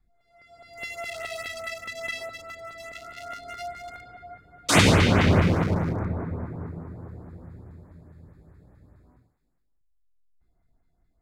Ovi, raskas metalliovi kiinni, kaiku / A heavy metal door shuts, echo, creak, squeak, door slams, a processed sound
Pitka vinkuva narina, kaikuva ovi jymähtää kiinni. Muokattu.
Äänitetty / Rec: Analoginen nauha, Nagra, muokattu / Analog tape, Nagra, processed
Paikka/Place: Yle Finland / Tehostearkisto / Soundfx-archive
Aika/Date: 1980-luku / 1980s
Narista, Narina, Closing, Steel, Shut, Ovi, Yle, Finnish-Broadcasting-Company